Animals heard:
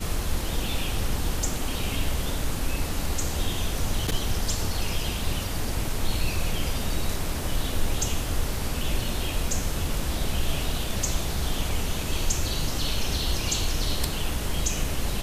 Eastern Wood pewee, Ovenbird, Red-eyed Vireo